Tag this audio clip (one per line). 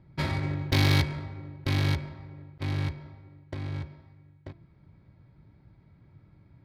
drums
filter
free
guitar
loops
sounds